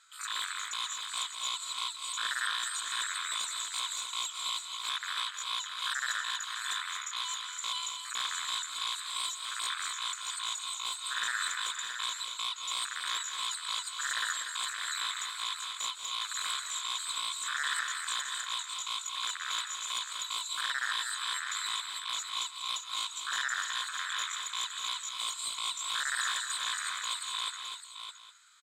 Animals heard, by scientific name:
Boana raniceps, Dendropsophus minutus, Dendropsophus nanus, Phyllomedusa sauvagii